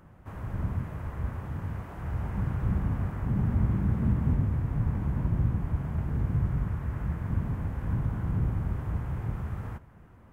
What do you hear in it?
018-Ambient Recording at the top of the hill with a city nearby
city, windy, hill